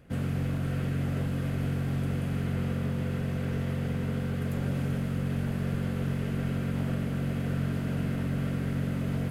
Tumble dryer running in the basement